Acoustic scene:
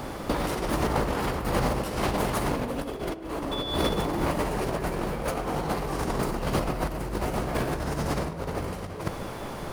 subway station